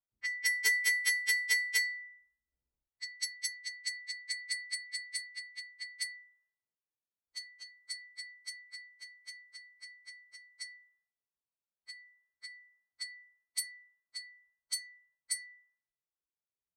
spoon tapping glass
The sound of a spoon tapping on a glass, producing a clear ringing sound. Often used to get attention at formal occasions or large dinner settings.
Glass, Ringing, Spoon, Tapping